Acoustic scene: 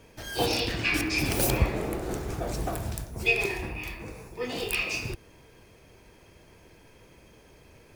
elevator